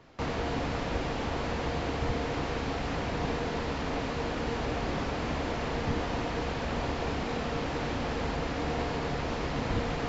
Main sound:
fan